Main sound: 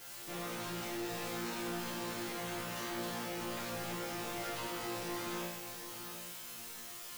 pump